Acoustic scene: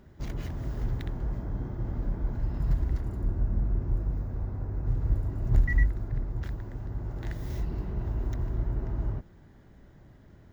car